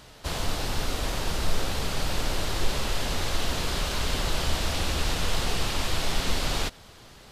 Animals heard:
Red-eyed Vireo